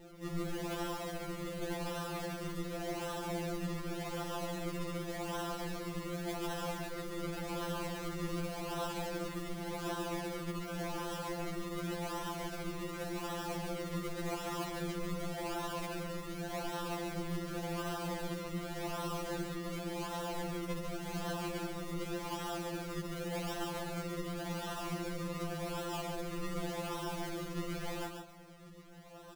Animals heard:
Erckel's Francolin, Hawaii Amakihi, Red-billed Leiothrix